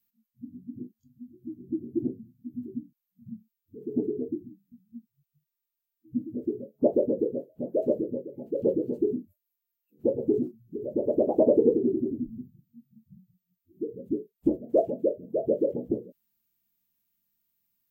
Wobble Board: repeatedly flipping a hardboard at various speeds.
hardboard, OWI, Wobble, Wobble-board